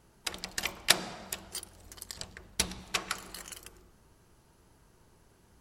Clattering Keys 04 processed 02
clattering, metal, motion, rattle, rattling, shake, shaked, shaking